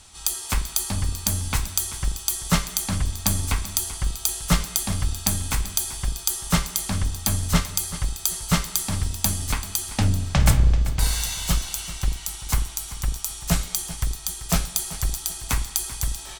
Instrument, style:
drum kit, dance